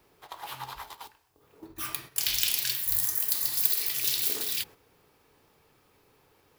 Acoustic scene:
restroom